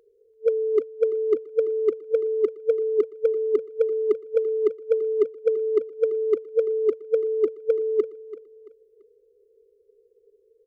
QUIQUEMPOIS Justine 2016 2017 spaceCarBlinker
This is the sound of a space car blinker (can also sound like an alarm). In Audacity I first generated a sound
(Sinusoid, 440 Hz, amplitude: 0,8), then I added a "wahwah" to make it sound like a blinker, then I added a "tempo change" effect to make it more close to the real blinker tempo.
alarm, blinker, car, drive, driving, futurist, space-car, space-car-blinker, vehicle